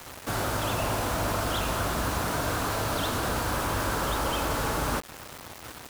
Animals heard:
Red-eyed Vireo